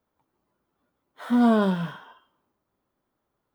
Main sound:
sigh